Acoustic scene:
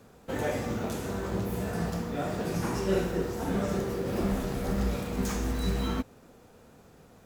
cafe